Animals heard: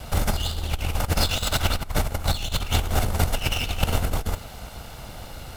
Red-eyed Vireo